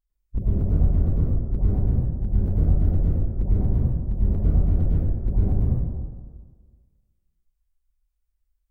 MIDI/OSC lines generated with Pure-Data and then rendered it in Muse-sequencer using Deicsonze and ZynAddSubFX synths.
4, ambient, bpm-128, electro, electronika, elektro, loop, modern, music, new, synth, techno